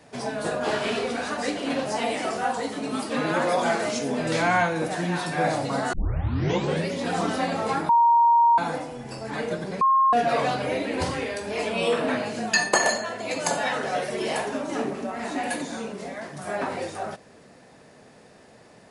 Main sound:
speech